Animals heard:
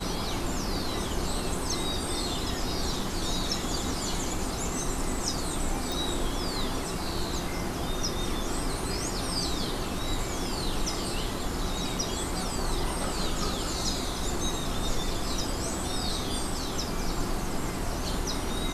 unidentified bird